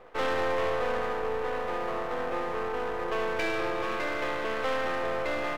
Marianna Piano Melody
Piano melody for my Grandmother.
easy, sad, slow, marianna, piano